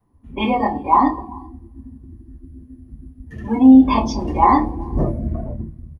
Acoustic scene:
elevator